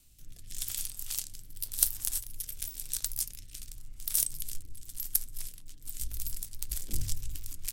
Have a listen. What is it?
microfone condensador, cardióide/ fonte do som: pessoa mexendo o braço com pulseiras.